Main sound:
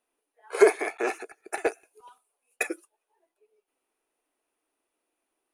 laughter